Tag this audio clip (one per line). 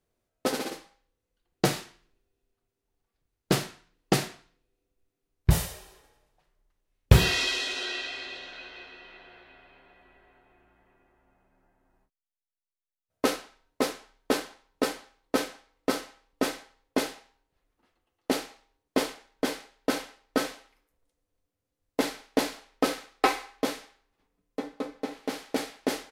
crash
drums
hihat
hip
hop
kick
kit
snare